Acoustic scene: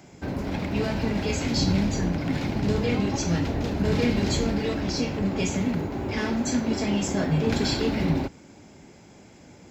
bus